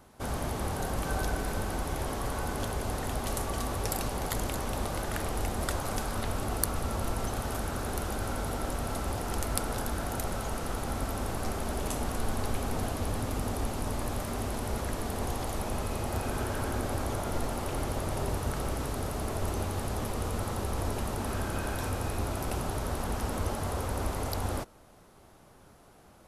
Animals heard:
Canada Goose